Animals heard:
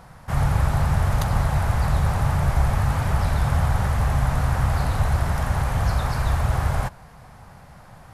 American Goldfinch